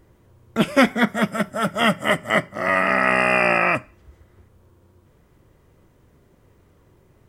Evil gnome laugh
Evil, laugh